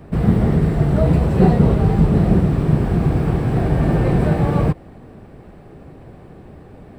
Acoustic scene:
subway